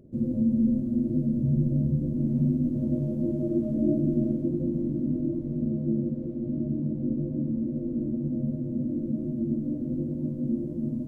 Sound squeezed, stretched and granulated into abstract shapes
abstract, ambient, drone, granular, noise